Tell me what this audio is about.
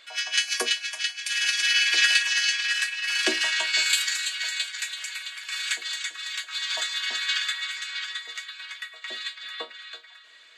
guitar and vocoder
guitar passed through a vocoder with delay
guitar, chords, vocoder